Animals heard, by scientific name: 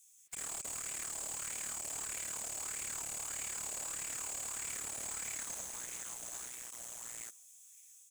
Mecopoda elongata